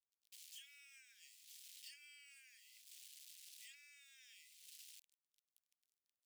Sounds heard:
cheering, human group actions